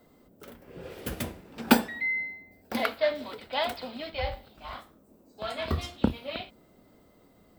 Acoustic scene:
kitchen